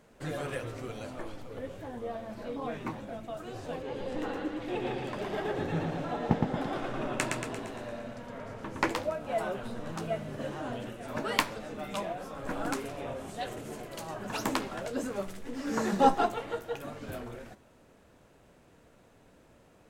Ambience diningroom
An ambiance from a dining room at my highschool.
diningroom, people, ambience